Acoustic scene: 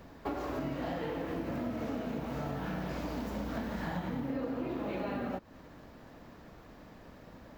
crowded indoor